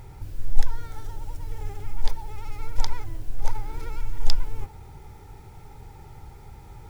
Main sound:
mosquito